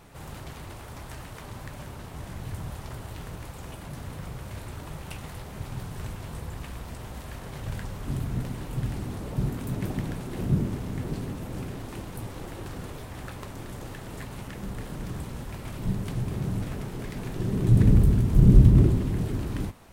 USB mic direct to laptop, some have rain some don't.
field-recording, storm, thunder